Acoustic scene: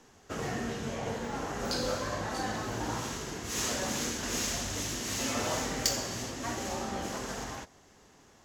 subway station